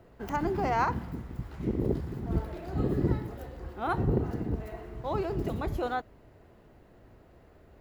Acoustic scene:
residential area